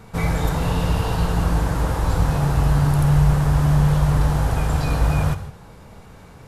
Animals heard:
Red-winged Blackbird, Tufted Titmouse